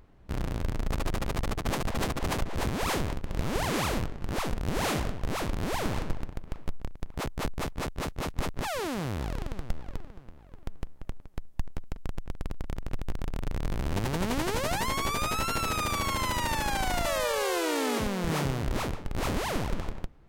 Sound made with modular synth, left and right are different. Sound is random created.
noise, modular, analog, synthesizer, synth